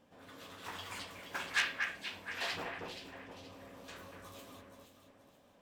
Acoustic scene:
restroom